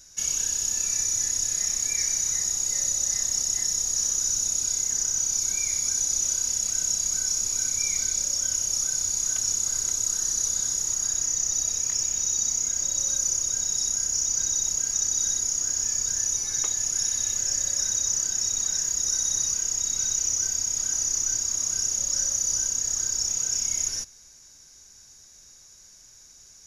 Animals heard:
Amazonian Trogon, Black-faced Antthrush, Buff-breasted Wren, Goeldi's Antbird, Gray-fronted Dove, Hauxwell's Thrush, Long-winged Antwren, Mealy Parrot, Plain-winged Antshrike, Spot-winged Antshrike, Striped Woodcreeper, unidentified bird